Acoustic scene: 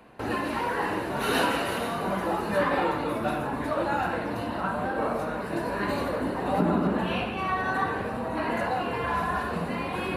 cafe